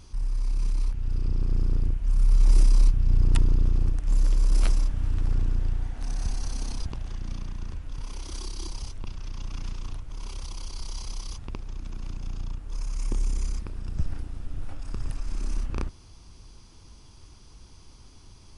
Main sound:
cat meow